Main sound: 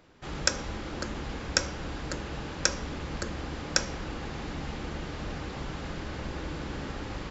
valve